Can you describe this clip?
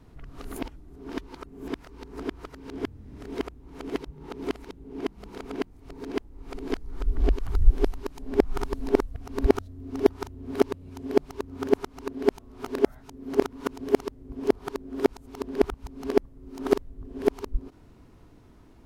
Reverso de algo
Something accidentally recorded in reverse Zoom H1
mental, reversed, sad, wierd